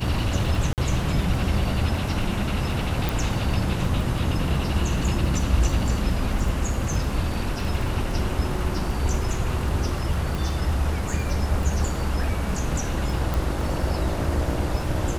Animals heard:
Ringed Kingfisher, Rufous-capped Warbler